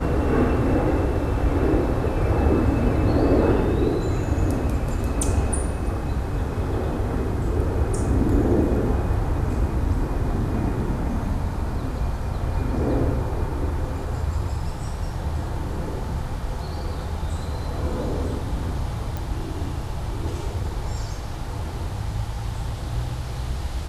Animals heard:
American Robin, Eastern Wood-Pewee, Hairy Woodpecker, Ovenbird